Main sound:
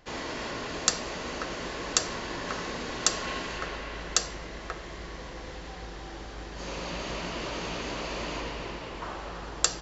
valve